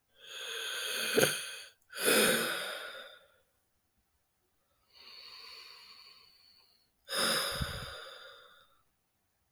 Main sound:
sigh